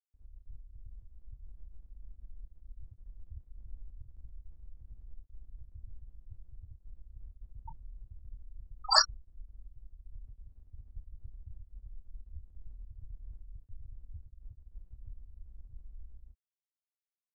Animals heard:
Red-eyed Vireo